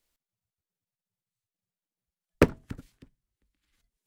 gun being dropped on to a hard surface